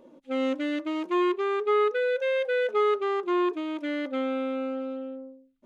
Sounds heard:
wind instrument and woodwind instrument, musical instrument, music